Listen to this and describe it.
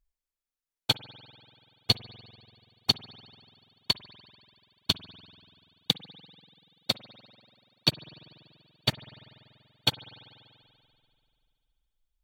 Sound of my Binger wristwatch ticking.
I used phase cancellation to get rid of the noise floor except for the ticks. At lower volumes it sounds very convincing. I draped the watch over my microphone - the Blue Yeti Pro.
clock-tick, clock-ticking, Tick, Ticking, Watch, Watch-tick, Watch-ticking